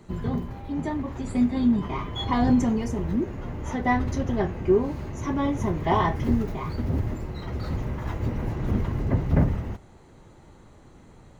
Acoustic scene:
bus